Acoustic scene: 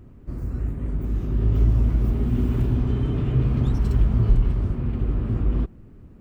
car